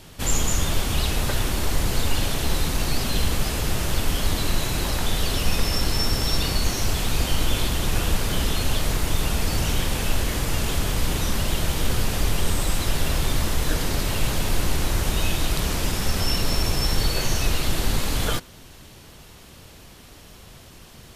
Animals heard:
Black-capped Chickadee, Black-throated Green Warbler, Brown Creeper, Red-eyed Vireo, Winter Wren